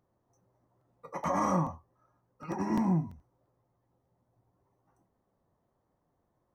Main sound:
throat clearing